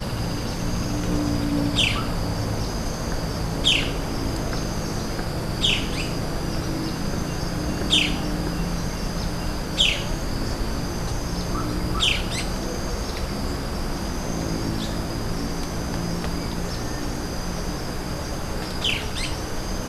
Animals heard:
Boat-billed Flycatcher